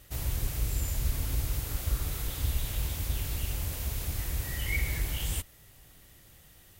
Bold Mountain in Sopot
A little gig given by birds in the forest in Sopot, Poland